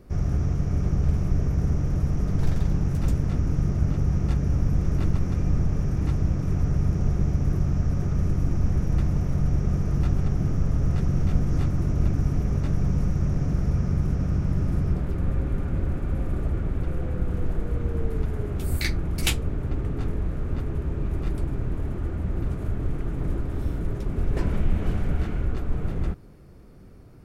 Inside carriage E of Grand Central Train Service from Kings Cross to Mirfield. Recorded using a Zoom H5. Not processed uploaded as is.
Carriage, Central, Grand, Service, Train